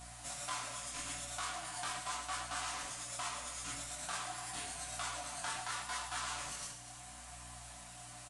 Catchy beat with an awesome end